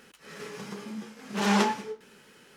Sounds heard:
squeak